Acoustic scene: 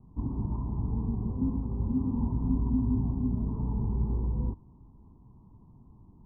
crowded indoor